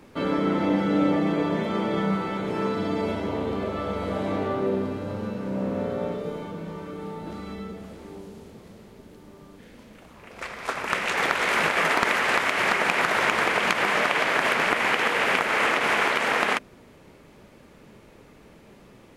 20100213.tuning.ovation
musicians tuning their instruments (symphonic orchestra), then silence, then welcoming ovation. Olympus LS10 internal mics.
ambiance, concert, murmur, music, performance, stalls, theater